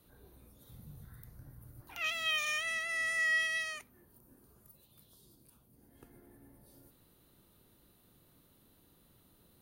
This is a sound that despite being short is heard loud and constant. It was not triggered by anyone, it is the natural meow of a cat.